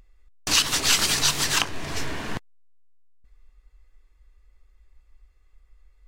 Limpiando vidrio
Sonido deun vidrio fregando con papel para FOLEY
papel, espejo, Vidrio, limpiando